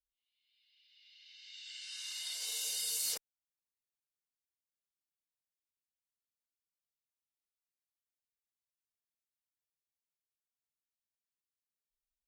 Rev Cymb 17
Reverse Cymbals
Digital Zero
cymbal, cymbals, metal